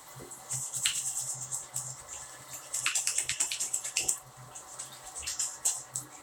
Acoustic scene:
restroom